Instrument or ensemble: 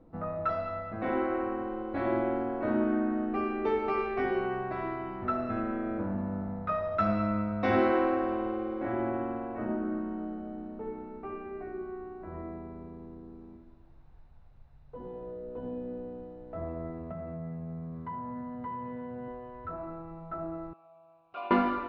solo piano